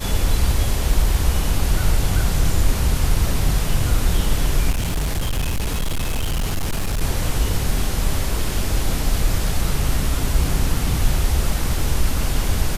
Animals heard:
American Crow, Hermit Thrush, Scarlet Tanager